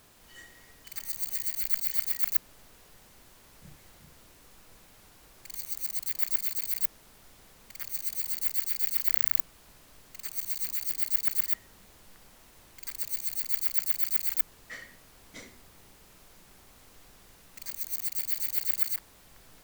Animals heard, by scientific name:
Parnassiana coracis